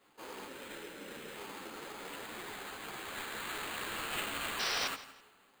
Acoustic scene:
residential area